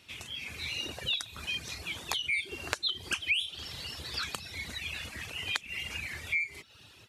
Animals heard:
Hawaii Amakihi, Iiwi, Red-billed Leiothrix